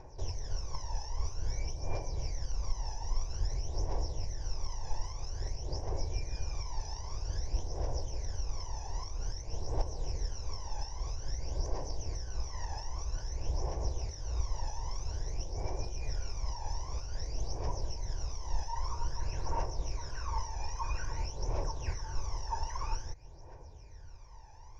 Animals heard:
Dusky-capped Flycatcher, Fasciated Antshrike, Gray Antwren, Piratic Flycatcher, Thrush-like Wren, unidentified bird